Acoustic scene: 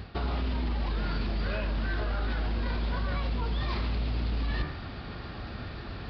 park